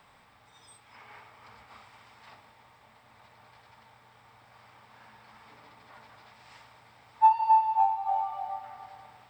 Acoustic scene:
elevator